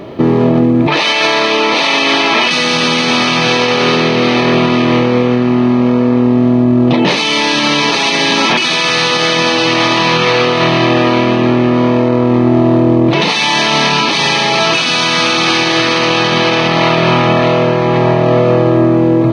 E-Git Loop 01 78BPM 25-02-17
Crunchy electric guitar chords, played with single coil pickups
Chords, Guitar